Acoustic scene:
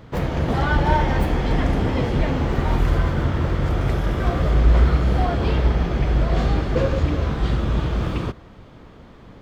residential area